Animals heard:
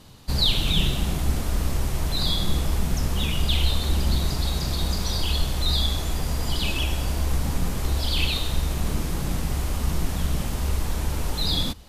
Black-throated Green Warbler, Blue-headed Vireo, Ovenbird